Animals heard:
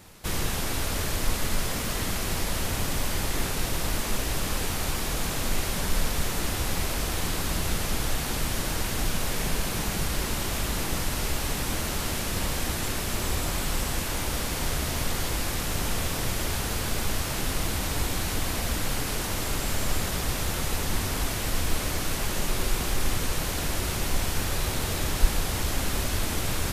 Golden-crowned Kinglet